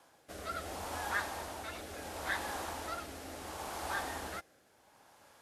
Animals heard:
Snow Goose